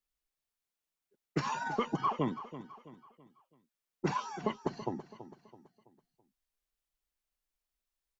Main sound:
cough